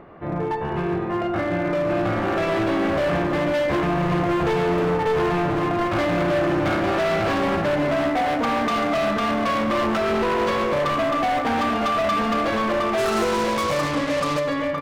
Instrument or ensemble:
solo piano